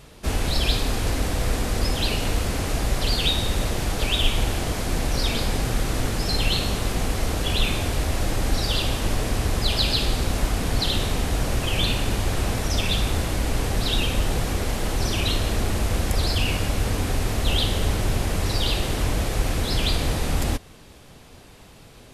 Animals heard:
Red-eyed Vireo